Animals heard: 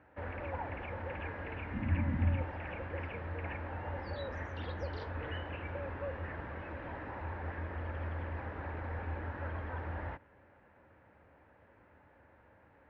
Brimstone Canary, Yellow-breasted Apalis